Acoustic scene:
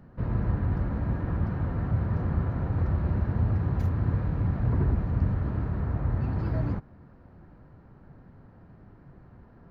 car